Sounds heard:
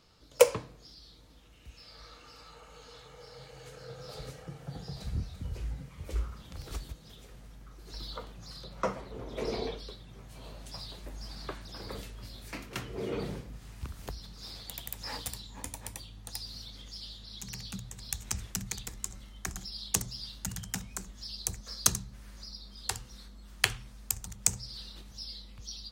footsteps, keyboard typing